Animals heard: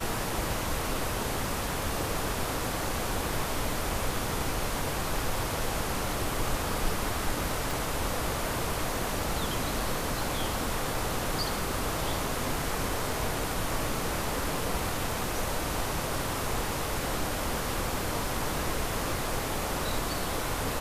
Dusky Flycatcher, Evening Grosbeak